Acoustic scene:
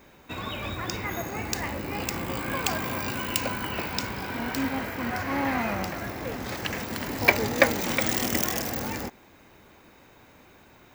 park